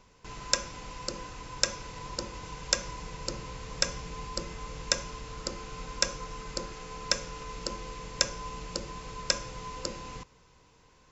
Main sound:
valve